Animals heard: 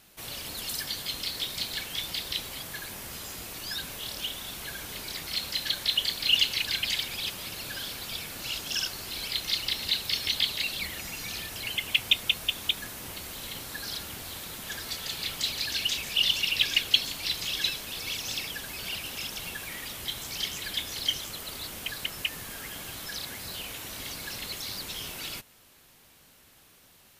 African Thrush, Common Bulbul, Gray-backed Camaroptera